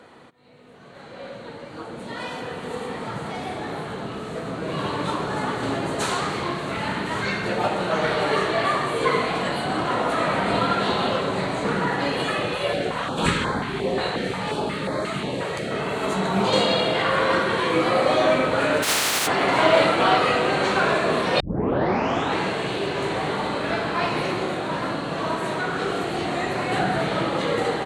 High School Germany Indoor Ambience Before Class
moderately busy ambience in a German High School hallway before classes start - school gong at 02:09
recording device: zoom h4 (w/ Sennheiser 421 simulation)
edited with audacity 2.1.1
Ambience, Germany, HighSchool, School